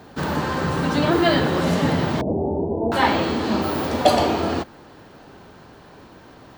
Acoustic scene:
crowded indoor